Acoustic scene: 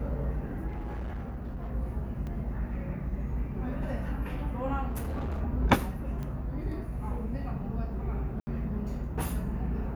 restaurant